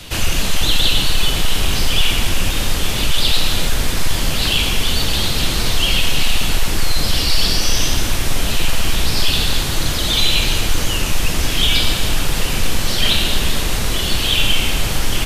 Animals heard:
Black-and-white Warbler, Black-throated Blue Warbler, Red-eyed Vireo